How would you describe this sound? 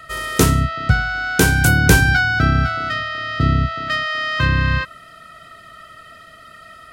Desert background music
Background music I made for a game a few years ago, sadly it never got released so I decided to share it with everyone here!
This one was supposed to be used for a desert level.
Please show my name in the credits if you use my music.
And send me a message and link I'm excited to see what you used it for!